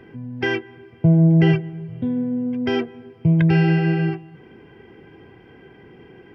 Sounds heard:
electric guitar, guitar, plucked string instrument, musical instrument, music